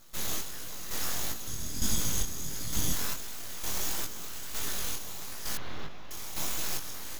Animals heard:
Buff-throated Woodcreeper